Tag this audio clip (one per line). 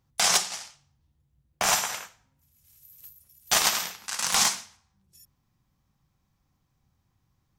chain
drop
floor
rhythmic
wooden